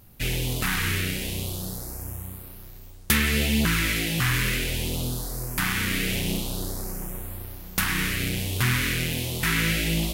biggish saw synth d a b e 198 bpm-03
biggish saw synth d a b e 198 bpm
loop, dance, wave, saw, techno, electro, club, rave, house, bass, synth, electronic, trance